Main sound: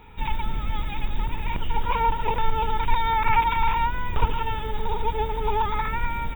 mosquito